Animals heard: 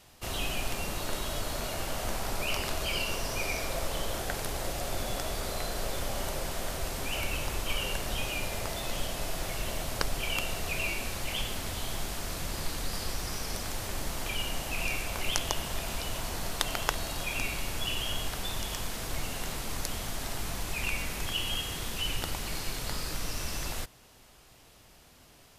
American Robin, Black-throated Blue Warbler, Hermit Thrush